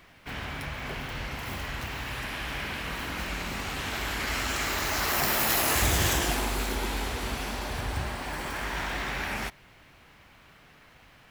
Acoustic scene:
street